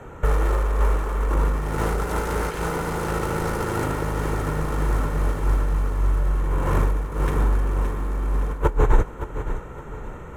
motor car
The sound of a engine starting.
campus-upf, car, engine, UPF-CS13